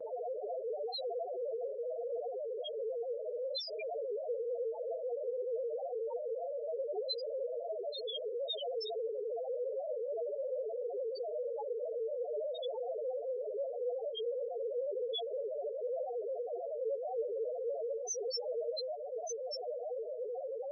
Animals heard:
Hawaii Amakihi